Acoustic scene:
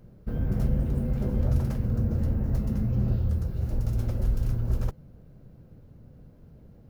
bus